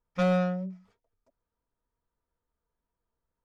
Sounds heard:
wind instrument and woodwind instrument, musical instrument, music